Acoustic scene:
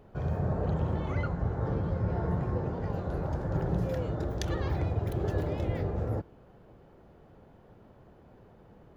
residential area